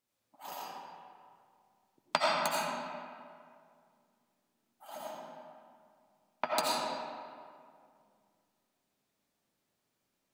Spoon, pick up, put down on countertop
picking up and putting down a metal spoon on a countertop
countertop, down, spoon, kitchen, up, cooking, silverware